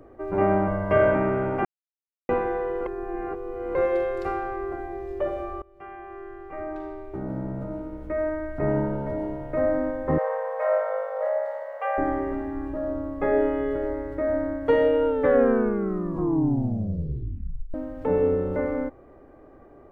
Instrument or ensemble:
solo piano